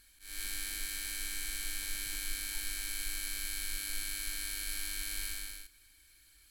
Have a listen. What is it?
Buzzing, Electric Lamp, A
Audio of an electric lamp bulb buzzing away. The recorder was held approximately 5cm away from the bulb. I have applied some EQ on the low end as I had to amplify this quite substantially for it to be audible.
An example of how you might credit is by putting this in the description/credits:
The sound was recorded using a "H6 (XY) Zoom recorder" on 11th January 2018.
bulb, buzz, buzzing, electric